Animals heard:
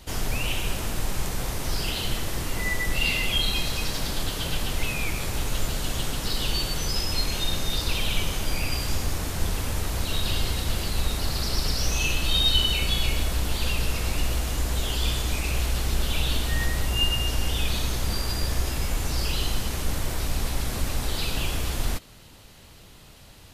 Black-throated Blue Warbler, Black-throated Green Warbler, Hermit Thrush, Red-eyed Vireo, Unknown Mammal